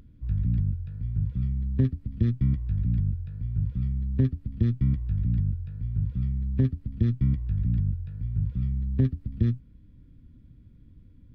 FunkBass GrooveLo0p G#m 11
Funk Bass Groove | Fender Jazz Bass
Bass-Groove, Drums, Ableton-Bass, Bass, Jazz-Bass, Soul, Bass-Sample, Funk, Bass-Samples, Beat, Fender-PBass, Fender-Jazz-Bass, Compressor, Hip-Hop, New-Bass, Fretless, Synth-Loop, Ableton-Loop, Synth-Bass, Bass-Loop, Funk-Bass, Funky-Bass-Loop, Loop-Bass, Groove, Bass-Recording, Logic-Loop